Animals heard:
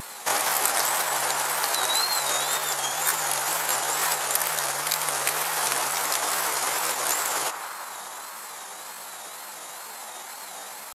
Black-capped Chickadee